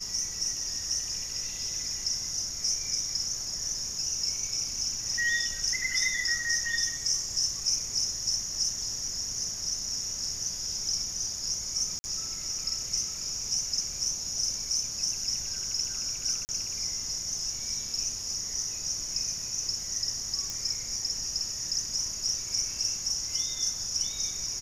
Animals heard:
Black-capped Becard, Black-faced Antthrush, Collared Trogon, Gray Antwren, Hauxwell's Thrush, Pygmy Antwren, Undulated Tinamou, Yellow-margined Flycatcher